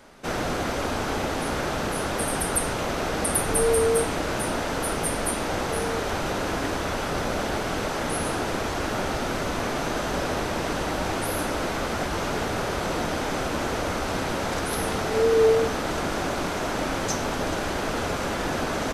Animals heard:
Rufous-capped Warbler, White-tipped Dove, unidentified bird